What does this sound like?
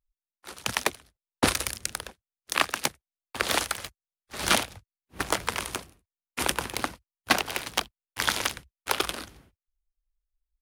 steps on a wood branch - actions
Some Fieldrecordings i did during my holidays in sweden
Its already edited. You only have to cut the samples on your own.
For professional Sounddesign/Foley just hit me up.
twig, tree, wood, crack, walking, Field-recording, crunch, breaking, twigs, break, steps, pop, branch, snap, snapping, stick